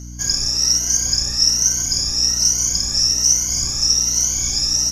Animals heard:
Dusky-capped Greenlet, Fasciated Antshrike, Plain-winged Antshrike, unidentified bird